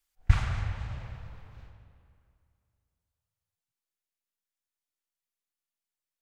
CW Cannon Single1
Recorded at a US Civil War re-enactment, Oregon, USA, 2012. close-by single cannon fire, lightly edited to isolate. Recorded about a football length from the action with a Tascam DR-08.
cannon, cavalry, Civil-War, field-recording, gun